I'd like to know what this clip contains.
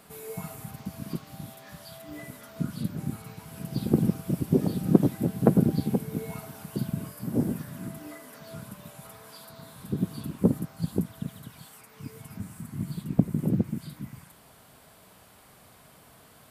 Ambience Wind
Ambient bird and cicada sounds South Pacific Summer.
door, Wind, field-recording, Ambiance